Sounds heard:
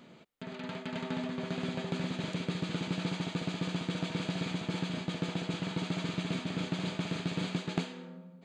snare drum, drum, percussion, musical instrument, music